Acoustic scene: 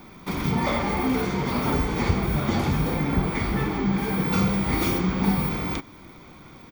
cafe